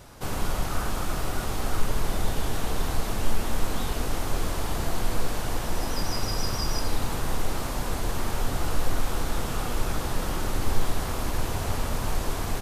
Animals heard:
American Crow, Purple Finch, Yellow-rumped Warbler